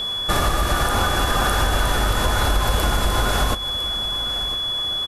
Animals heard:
Canada Goose